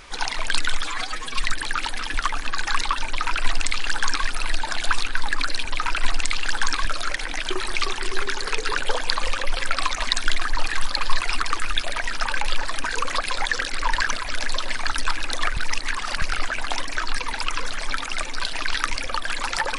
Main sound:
stream or river